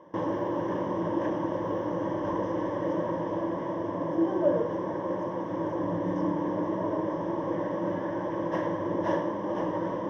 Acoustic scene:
cafe